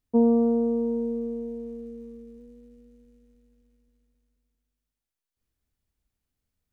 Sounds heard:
bass guitar, guitar, plucked string instrument, musical instrument, music